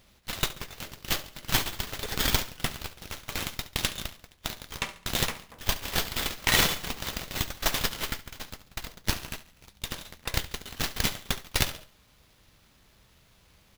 Sound of keys. Sound recorded with a ZOOM H4N Pro.
Son de clés. Son enregistré avec un ZOOM H4N Pro.